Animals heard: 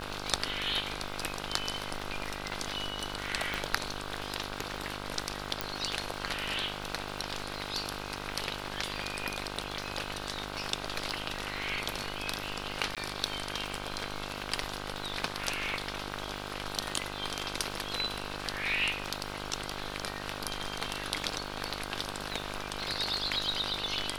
Omao